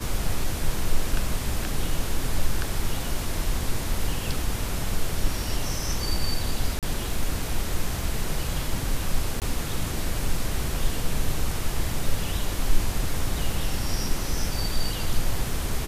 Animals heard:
Black-throated Green Warbler, Red-eyed Vireo